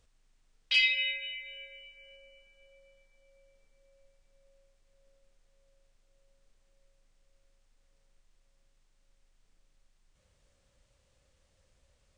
This version is 50% slower than the original. Edited in Audacity 1.3.5 beta